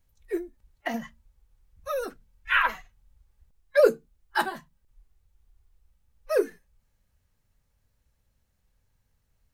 goblin fighting
Some fighting sounds (voicing) a goblin might make. Recorded on Zoom H2, only effect: raised voice by three semi-tones.
agression, attack, fight, gnome, goblin, gollum, imp, oof, whump